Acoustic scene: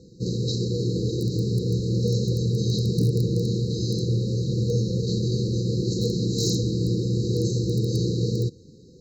elevator